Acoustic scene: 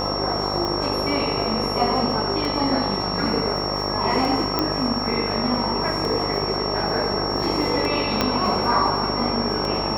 subway station